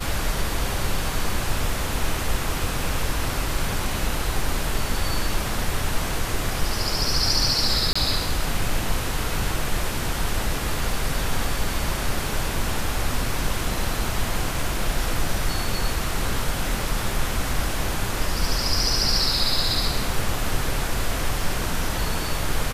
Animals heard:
Black-throated Green Warbler, Dark-eyed Junco, Pine Warbler